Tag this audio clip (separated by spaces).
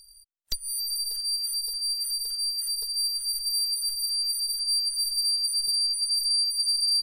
electronic beep noise sounddesign tinnitus